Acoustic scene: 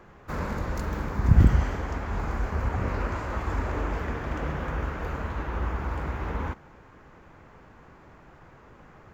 residential area